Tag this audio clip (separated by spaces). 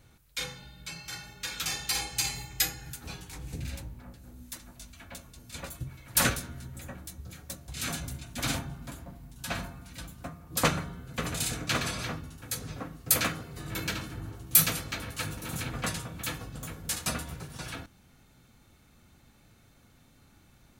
creepy horror poltergeist uncanny